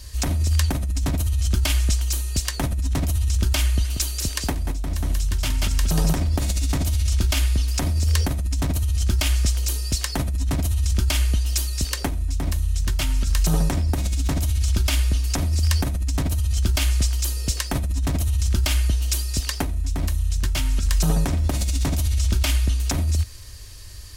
Dirty Dubstep Drumloop (127BPM)
Dirty Dubstep Drumloop by Lord Lokus
127BPM, Dirty, Drumloop, Drums, Dubstep, Electro